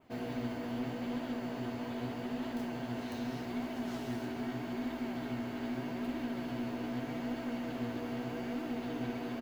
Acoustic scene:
kitchen